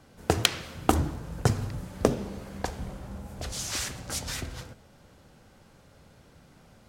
Footsteps marble NYC Interior Lobby Foot step footsteps footstep shuffle steps walking light run
Recorded in a NYC apt building. Some light city ambience and sirens. Sneaker foley footsteps shuffle on marble Walking light run on marble